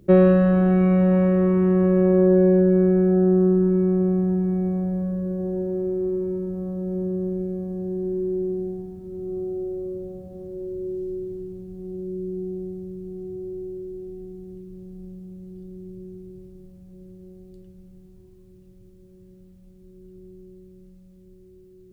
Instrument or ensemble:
grand piano